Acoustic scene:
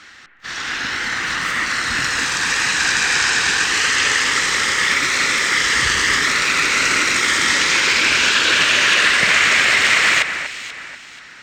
park